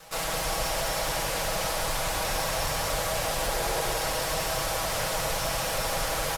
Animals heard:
White-tipped Dove